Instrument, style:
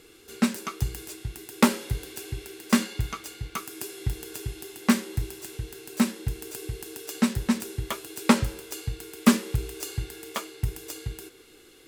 drum kit, latin